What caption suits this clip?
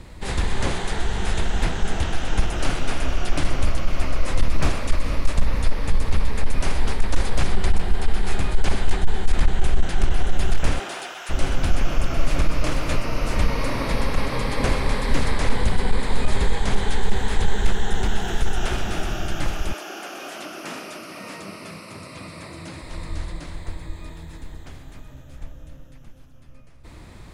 caveman stomp
this was put together with sounds from ambienza and blupon73 for a soundshoots theme "Cave"
ambienza, blupon73, cave, dark, remix